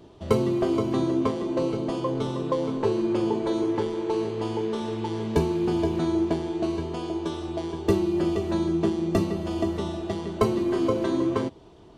electronic music intro.
synth:silenth1,Massive,Ableton live.
frankunjay original track.
ambience, atmosphere, cinematic, dark, electro, electronic, intro, music, noise, pad, processed, sci-fi, soundscape, synth, voice